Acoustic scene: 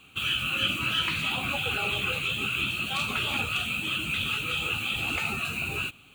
park